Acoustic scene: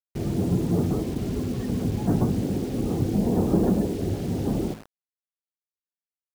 subway